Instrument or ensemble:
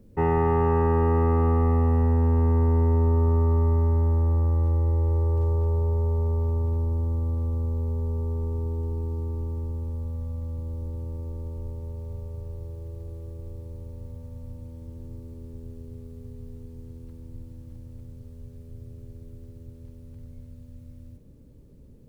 grand piano